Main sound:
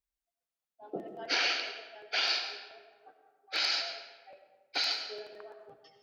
sniff